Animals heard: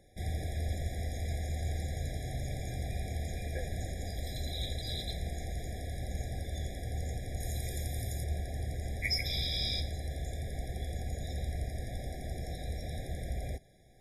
Red-winged Blackbird